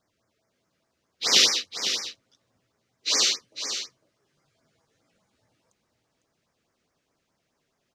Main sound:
sniff